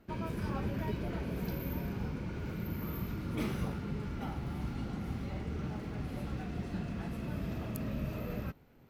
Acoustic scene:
subway